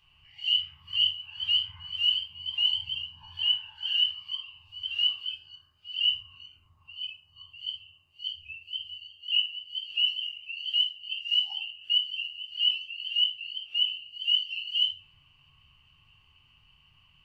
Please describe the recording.
Sample of spring peepers in a small pond. Slight road noise in the background. Recorded with internal Macbook mic using Audacity.